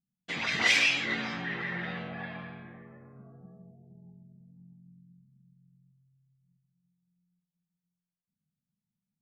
BS Wobble 13
metallic effects using a bench vise fixed sawblade and some tools to hit, bend, manipulate.